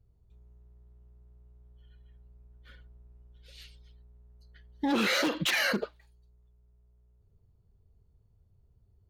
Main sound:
sneeze